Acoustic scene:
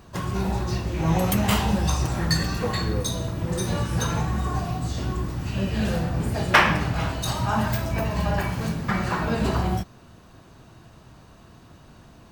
restaurant